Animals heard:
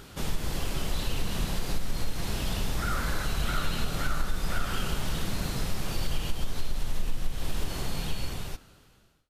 American Crow, Black-throated Green Warbler, Red-eyed Vireo, Winter Wren